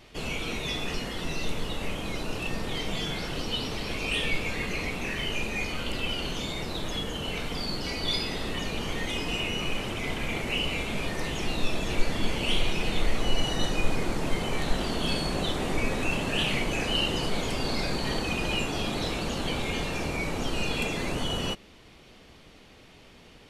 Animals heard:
Hawaii Amakihi, Iiwi, Red-billed Leiothrix